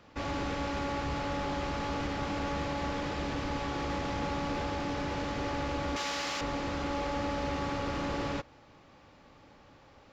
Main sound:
fan